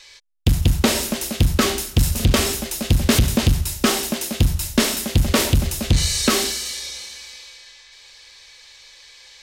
Dayvmen with Hihat
this is a new take on an old favorite. my version of the Amen break, with different accents, fills, and rolls. and of course fresh drum sounds. Created with Reason and RDK 2.0. this is the version with the hi-hats.